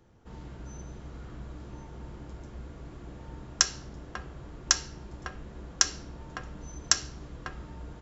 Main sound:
valve